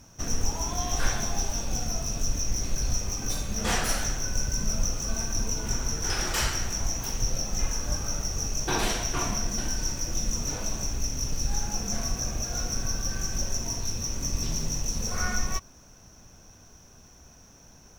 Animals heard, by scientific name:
Gryllodes sigillatus